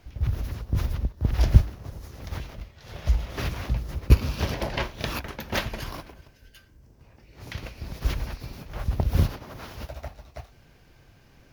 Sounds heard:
footsteps, keyboard typing, window open close